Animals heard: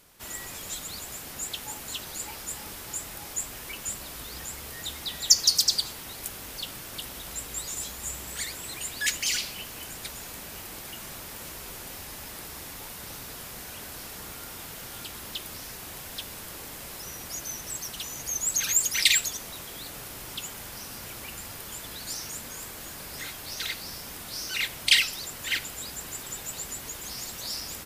Red-cheeked Cordonbleu, Sulphur-breasted Bushshrike, White-browed Sparrow-Weaver